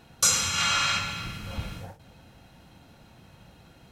"808" drum sounds played through an Orange Amplifiers "Micro Crush" miniamp recorded for stereo ambiance in the original Batcave. These work well as drum layers under more conventional sounds, and in other creative ways. Recording assisted by Steve and Mikro.